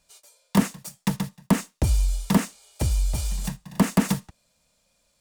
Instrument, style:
drum kit, neworleans